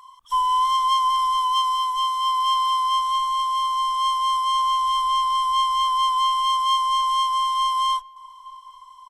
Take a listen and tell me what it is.
long tone vibrato pan pipe C3
c3, pan, pipe